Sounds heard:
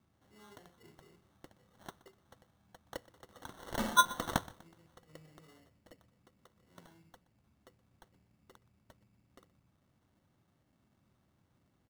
clock, mechanisms